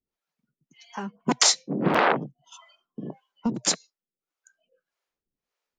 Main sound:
sneeze